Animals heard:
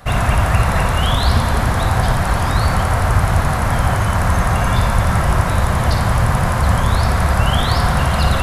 Northern Cardinal